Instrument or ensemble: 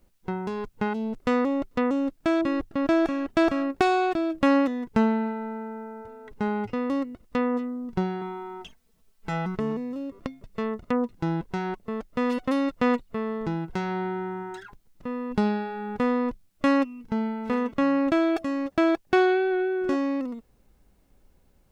acoustic guitar